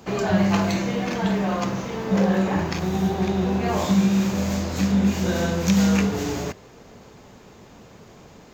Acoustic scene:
restaurant